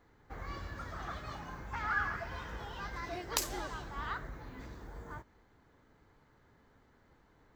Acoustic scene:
park